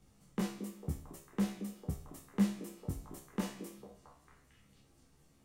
Just a drum loop :) (created with Flstudio mobile)
dubstep, loop, drums, beat, 120bpm, synth